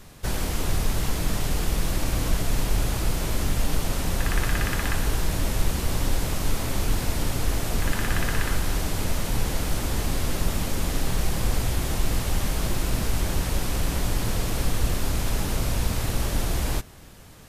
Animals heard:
Downy Woodpecker